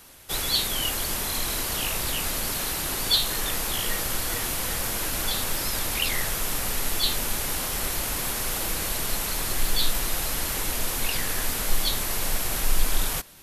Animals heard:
Eurasian Skylark, Hawaii Amakihi